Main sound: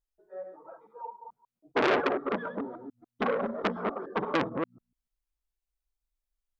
cough